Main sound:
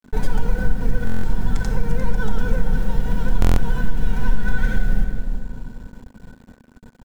mosquito